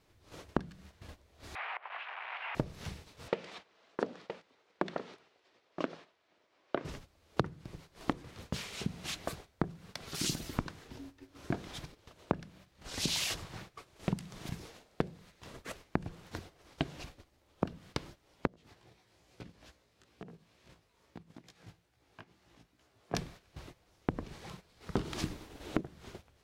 Footsteps Cowboy Boots Hardwood Floor
Cowboy boots walking on hardwood floor.
foley, footsteps, fx, sfx, sound, soundeffects, soundfx, studio